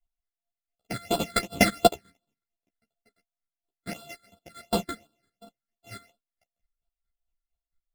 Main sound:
laughter